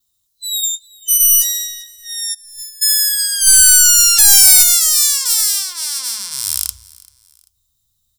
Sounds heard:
squeak